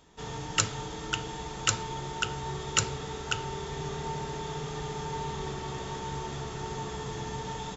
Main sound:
valve